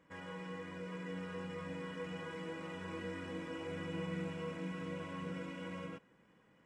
A keyboard improvisation processed through Music Maker's VST cello ensemble. A very deep, tragic sound.